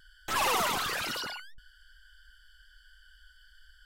SFX Powerup 25
8-bit retro chipsound chip 8bit chiptune powerup video-game
8-bit, chip, powerup